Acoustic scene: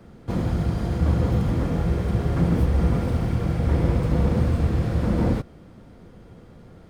subway